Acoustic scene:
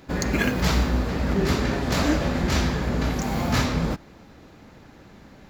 cafe